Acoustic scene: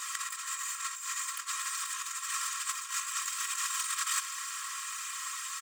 street